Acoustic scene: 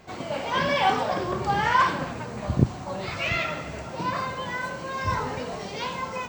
park